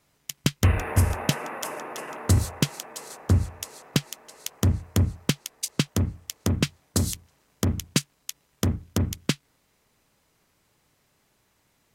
Circuit 11 - Drum 1
Drum Loop
90 BPM
Key of F Minor